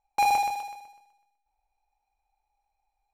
A rough 8 bit pause sound effect
retro, chip, 8bit, 8-bit, bit, beep, pause, 8, arcade, chiptune